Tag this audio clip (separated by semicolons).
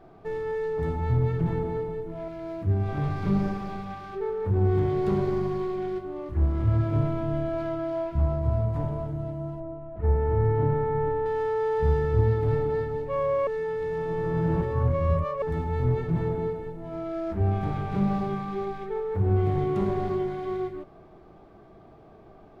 calming; loop; orchestra; relaxing; string; violin; woodwind